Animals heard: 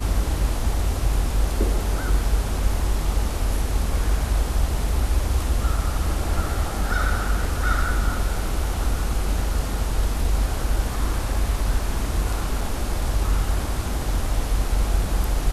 American Crow